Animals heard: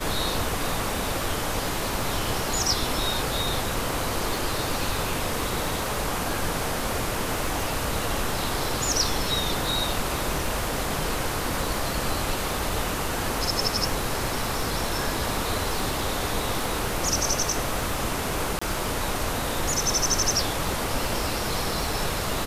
Mountain Chickadee, Mountain Quail